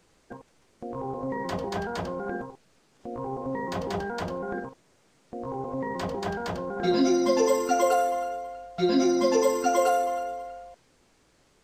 Spielautomaten Sound
Slots, Sound, One